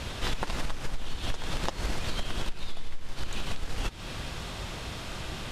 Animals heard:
Red-eyed Vireo